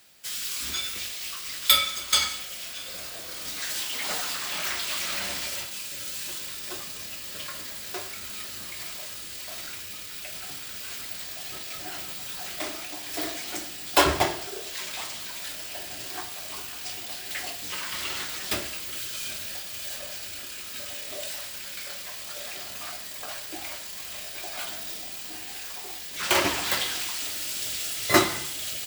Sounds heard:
cutlery dishes, running water